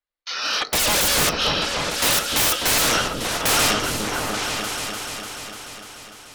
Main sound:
cough